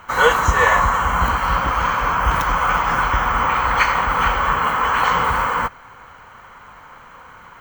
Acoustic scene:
park